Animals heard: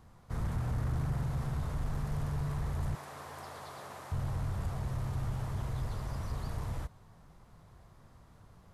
Gray Catbird